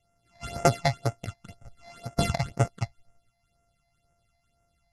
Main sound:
laughter